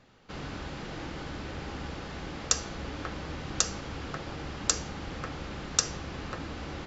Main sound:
valve